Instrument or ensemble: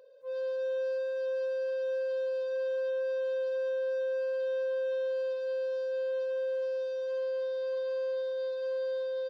baroque soprano recorder